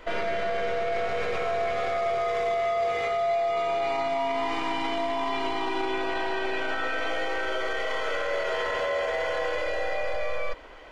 archi soundscape space3
Instances of Surge (synth), Rayspace (reverb), and Dronebox (Resonant delay)
Sounds good for scary scenes in outer-space.
ambiance, ambiant, ambience, ambient, atmosphere, drone, evil, horror, scary, soundscape, space